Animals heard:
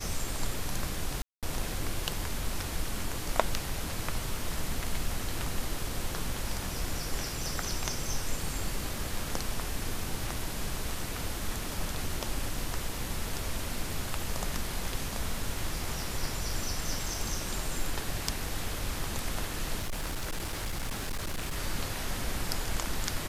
Blackburnian Warbler